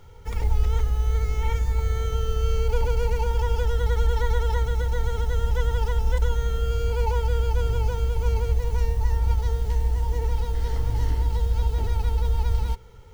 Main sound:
mosquito